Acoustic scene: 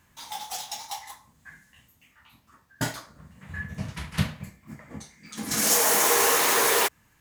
restroom